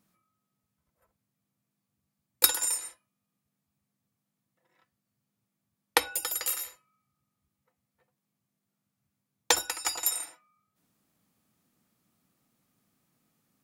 Cutlery Fork Knife Spoon Metal Dropped On Floor Pack
Cut, Ding, Scrape, Fantasy, Drop, Blacksmith, Armour, Rip, Metal, Draw, Swords, Sharpen, Knight, Blade, Medieval, Twang, Sharpening, Weapon, Slash, Floor, Chopping, Stab, Hit, Knife, Kitchen, Cutlery, Fight, Sword, Knives, Swordsman